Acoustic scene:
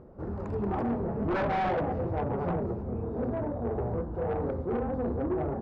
crowded indoor